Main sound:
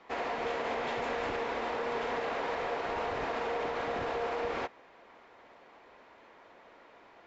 fan